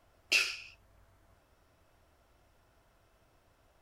Made for the dare 19, human beatbox dare. this sound is some sort of percussion, made with my mouth.